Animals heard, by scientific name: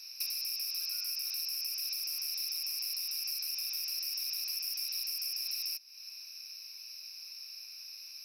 Myopsalta mackinlayi